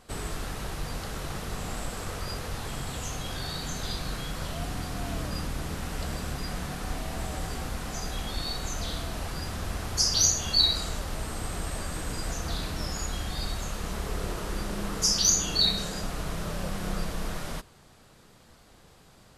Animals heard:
Orange-billed Nightingale-Thrush